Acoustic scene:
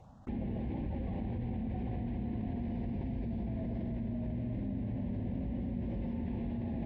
subway